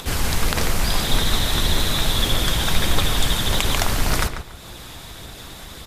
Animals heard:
Hairy Woodpecker